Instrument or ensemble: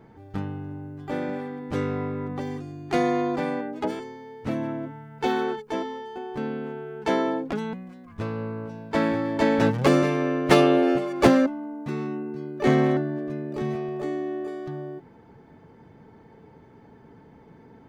acoustic guitar